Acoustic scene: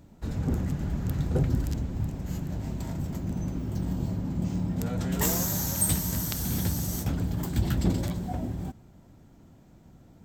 bus